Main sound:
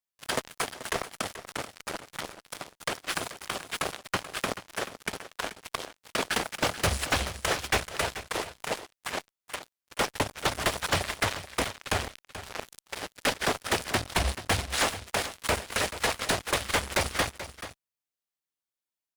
footsteps